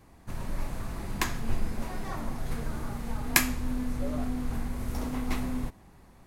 Soundscape Field Recording for the Music and Audio Module 2014, in the Communication & Media Program at the University of Saint Joseph - Macao SAR, China.
The Students conducting the recording session were: Leonardo Oliveira, Jessica Lo, Joana San Jose